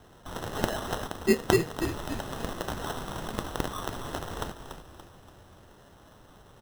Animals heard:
Hawaii Akepa, Iiwi